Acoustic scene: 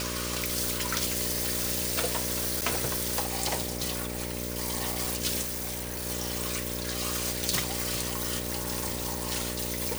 kitchen